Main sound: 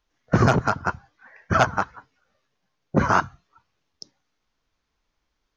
laughter